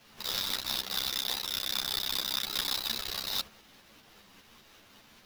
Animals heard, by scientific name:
Phaneroptera falcata